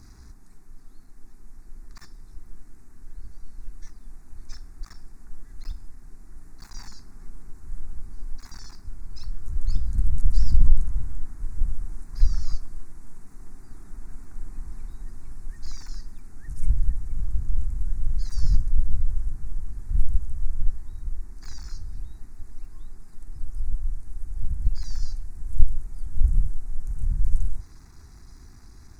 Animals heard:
Hawaii Amakihi